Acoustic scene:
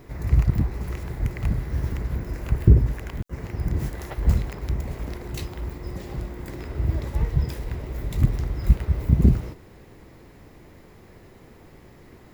residential area